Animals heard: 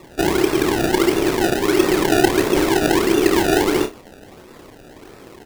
Hermit Thrush